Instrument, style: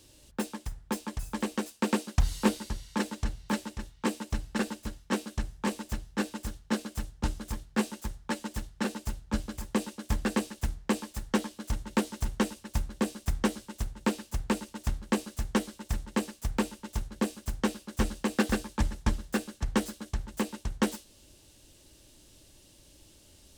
drum kit, country